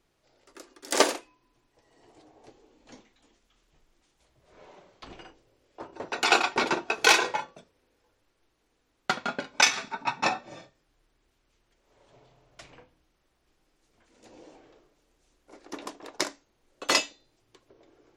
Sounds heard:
cutlery dishes, wardrobe drawer open close